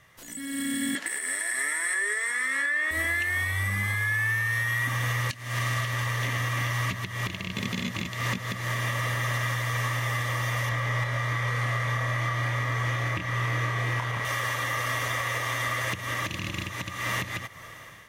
A Seagate hard drive manufactured in 2005 close up; spin up, writing, spin down. (st3320820as)